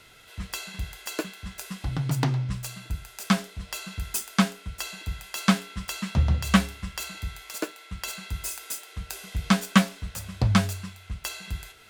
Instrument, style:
drum kit, latin